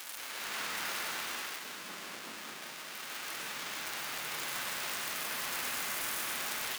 Thunder sound effect 1
Thunder sound recorded with Tascam DR 07 and remastered with Adobe Audition
drip, neighbourhood, strike, weather, nature, water, rolling-thunder, suburb, explosion, lightning, thunder-storm, rumble, thunderstorm, storm, thunder, rain, ambient, field-recording, wind, shower